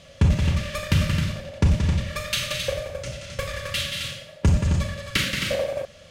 Glitch Drum loop 4a- 2 bars 85 bpm
Loop without tail so you can loop it and cut as much as you want.